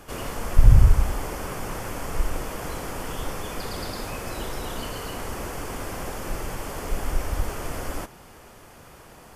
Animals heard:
Fox Sparrow